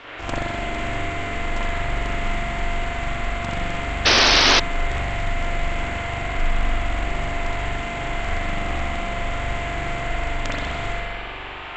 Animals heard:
Ovenbird